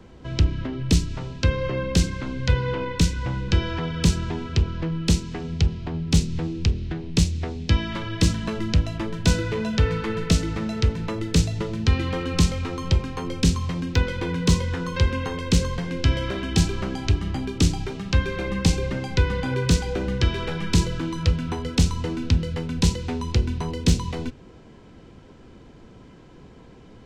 Tecno pop base and guitar.
Synths:Ableton live,Silenth1,Kontakt.
acoustic, base, chord, clean, electric, guitar, loop, metal, original, pop, quantized, rhythm, synth-bass, Tecno, track